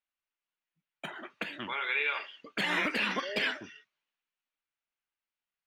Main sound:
cough